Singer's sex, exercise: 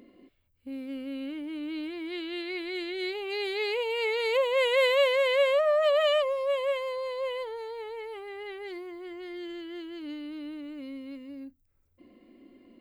female, scales